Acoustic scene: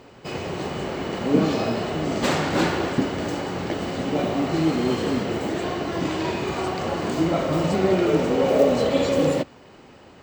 subway station